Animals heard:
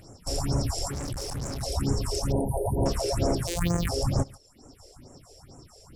Black-capped Chickadee, Cedar Waxwing